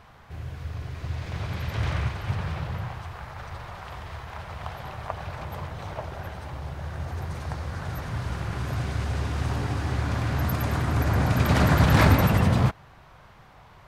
truck pickup pull up long and stop on gravel
truck, up